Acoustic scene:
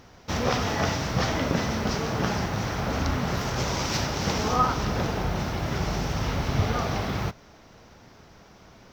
residential area